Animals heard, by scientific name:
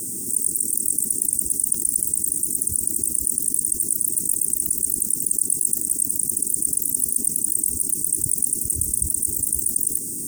Decticus albifrons